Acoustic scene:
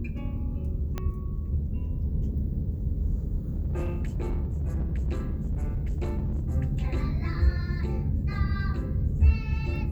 car